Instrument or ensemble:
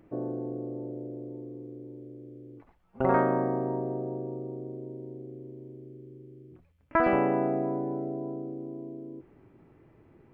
electric guitar